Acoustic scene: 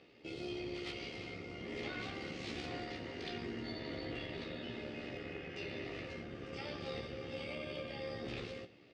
car